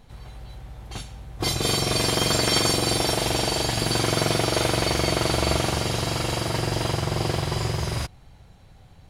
A Jack Hammer hammering away at a construction site a few houses away. Recorded from an open window in Summer.